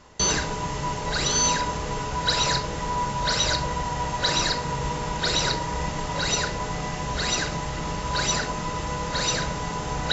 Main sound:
slide rail